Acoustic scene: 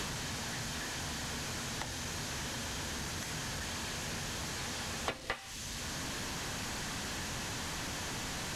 kitchen